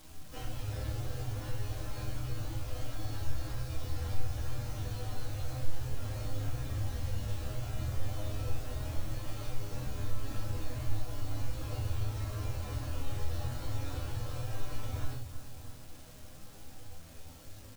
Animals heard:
Black-throated Green Warbler